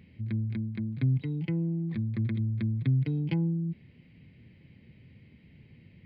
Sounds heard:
electric guitar, guitar, plucked string instrument, musical instrument, music